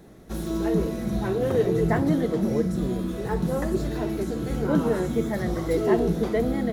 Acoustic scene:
restaurant